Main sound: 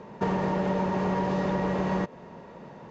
pump